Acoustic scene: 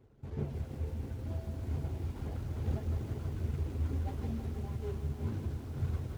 bus